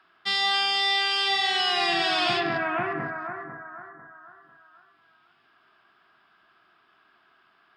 Guitar swell 2
Guitar swell made with a Tokai Strat and using a pod xt. Delay.
90bpm, A, Guitar, Key, Noise, Pod, Strat, Swell, xt